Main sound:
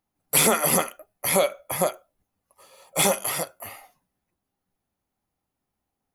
throat clearing